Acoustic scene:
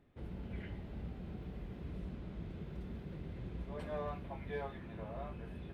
subway